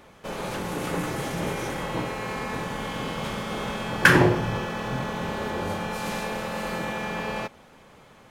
I recorded an old elevator, the arrival, the trip and the end of it. It made a horrible noise, made me feel anxious so it can be useful.
Recorded with a Sony ICrecorder
Postprocessed to cut low rumble in StudioOne3
Recorded at a hotel in Acapulco,MX
Ricardo Robles
Música & Sound FX